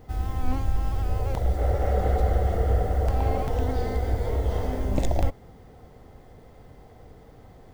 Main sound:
mosquito